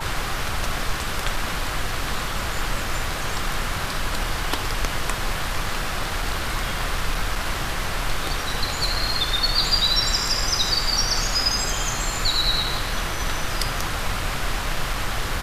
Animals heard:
Winter Wren